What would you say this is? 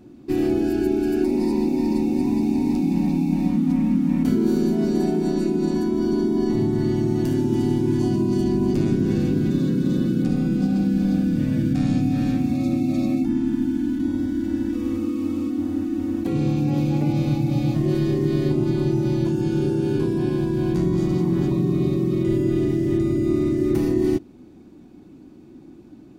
ambient electronic drones
ambient, electronic, drones